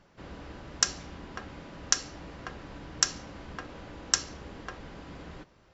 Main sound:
valve